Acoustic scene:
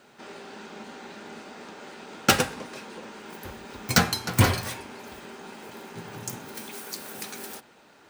kitchen